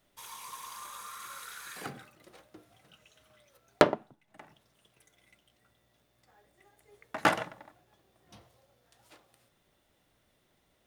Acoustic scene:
kitchen